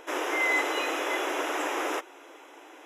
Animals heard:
Hermit Thrush